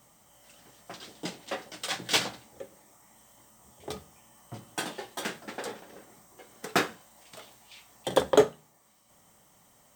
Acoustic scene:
kitchen